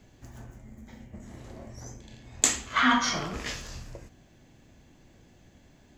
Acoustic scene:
elevator